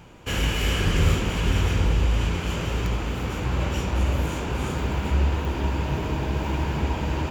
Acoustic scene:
subway